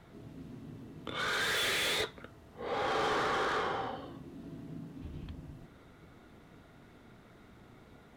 I'm mimicking the inhalation of a man inhales a cigar and then release the smoke.